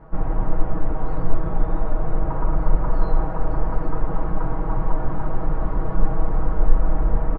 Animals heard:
Black-throated Blue Warbler, Eastern Wood pewee, Red Squirrel, Yellow-bellied Sapsucker